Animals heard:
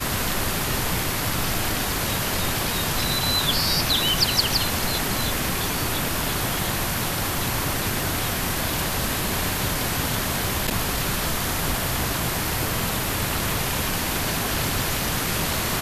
American Pipit, White-crowned Sparrow